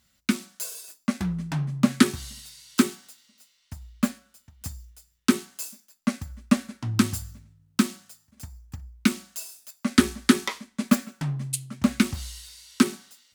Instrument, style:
drum kit, soul